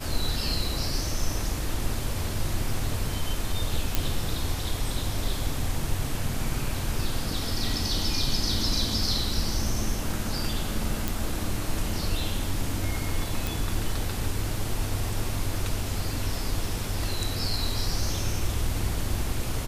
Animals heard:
Black-throated Blue Warbler, Hermit Thrush, Ovenbird, Red-eyed Vireo